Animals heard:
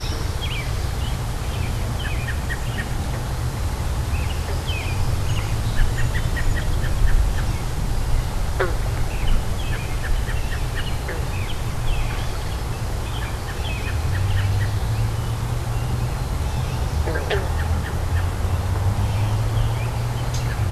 American Robin, Eastern Towhee, Gray Catbird